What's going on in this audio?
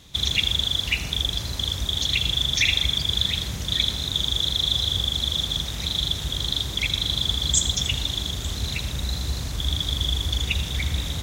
Jungle, Tropical birds and insects
A recording of birds and insects. Sounds like a warm tropical jungle. Not recorded in a real jungle, but it does sound like one!
nature, summer